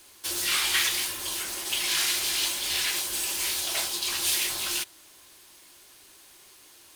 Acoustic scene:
restroom